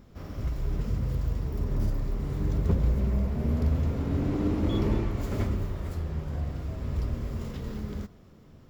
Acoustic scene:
bus